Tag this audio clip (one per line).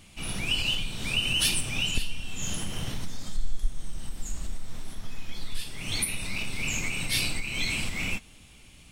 ambient
America
birds
Central
environment
field-recording
forest
insects
jungle
monkeys